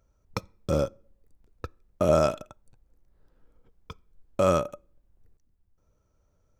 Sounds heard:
burping and eructation